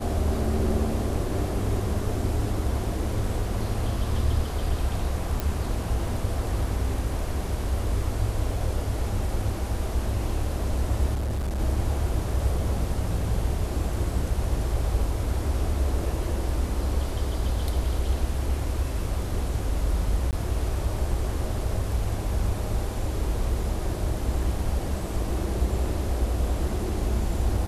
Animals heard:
Northern Waterthrush